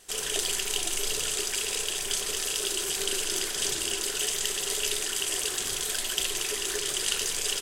Water that flows into the sink of my bathroom. Equipment that is used: Zoom H5 recorder + Audio-Technica BP4025 Microfoon.